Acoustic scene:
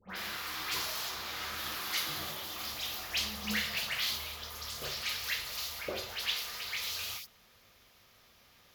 restroom